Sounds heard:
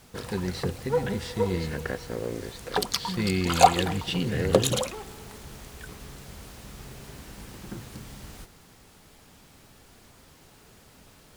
boat and water vehicle, vehicle